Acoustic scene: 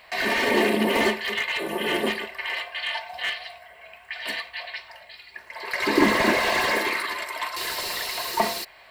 restroom